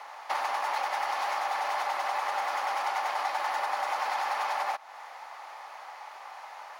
small motor boat in river hooghly of west bengal carrying passenger and other things.